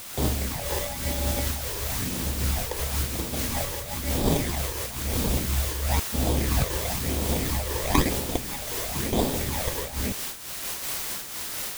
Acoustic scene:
restaurant